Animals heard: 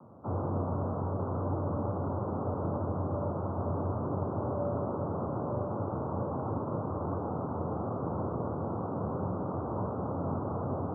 Ovenbird, Red-eyed Vireo